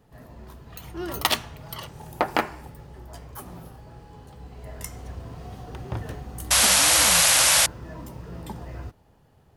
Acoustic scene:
restaurant